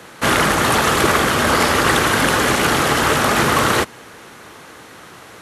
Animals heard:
American Woodcock